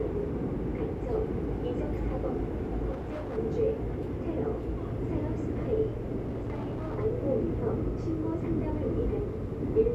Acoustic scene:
subway